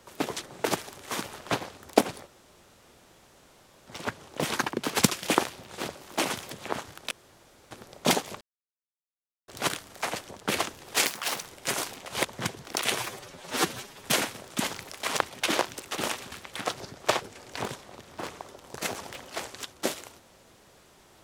walking fast inside a forest